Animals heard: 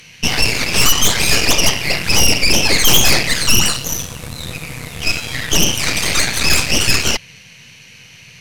Iiwi, Red-billed Leiothrix